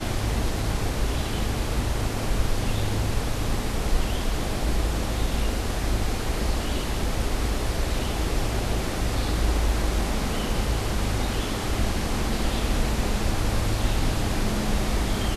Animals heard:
Red-eyed Vireo